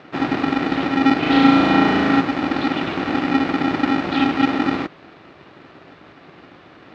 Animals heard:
Red-eyed Vireo